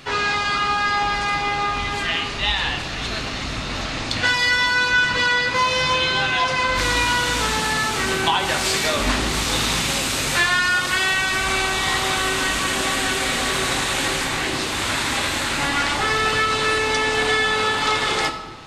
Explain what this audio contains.
washington steettrumpet
A street musician plays the trumpet on the corner of 4th St and Jefferson Drive recorded with DS-40 and edited in Wavosaur.
washington-dc, field-recording, travel, road-trip, summer, vacation